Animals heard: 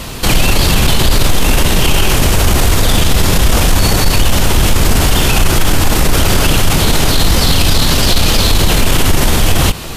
Black-throated Green Warbler, Ovenbird, Red-eyed Vireo